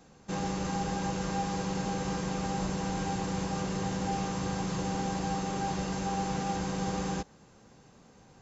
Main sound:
pump